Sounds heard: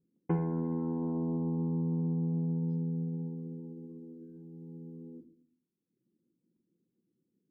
acoustic guitar, guitar, plucked string instrument, musical instrument, music